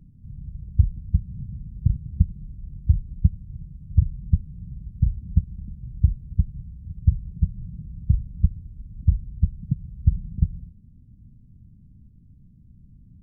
SW002 Stethoscope Chest Heart Heartbeat Clean At Heart
A stethoscopic recording of the human heart, picked from our sound collection on the sounds of the human body, available here:
beating, blood, body, bodysound, heart, heart-beat, heartbeat, heart-sound, human, man, organs, sound, stethoscope, stethoscopic